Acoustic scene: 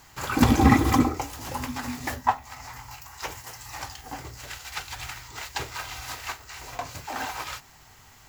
kitchen